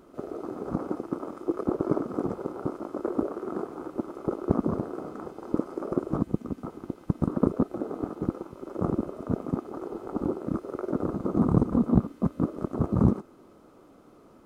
Simply rotating a small pepper mill
home, kitchen, cooking, food